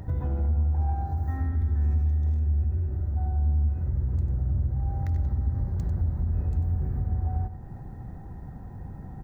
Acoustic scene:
car